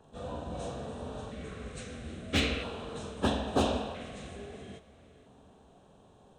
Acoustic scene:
crowded indoor